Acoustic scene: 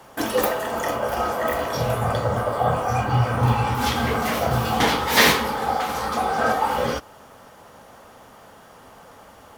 restroom